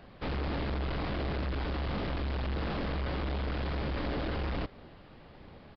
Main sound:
fan